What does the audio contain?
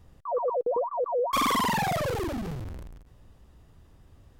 Its everyone's favourite arcade game - Random Obnoxious Beeping.
You know it, don't lie.